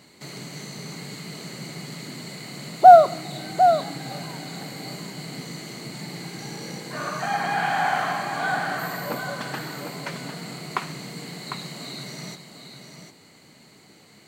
Recorded in Chiangmai. Sound Devices 664, two Sanken CS-3e (cardioid) in ORTF. Some unknown bird (seems like cuckoo), cicadas.
ambience, ambient, atmosphere, cicada, cuckoo, field-recording, rooster, thailand